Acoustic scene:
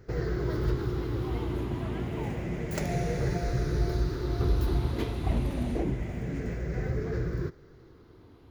subway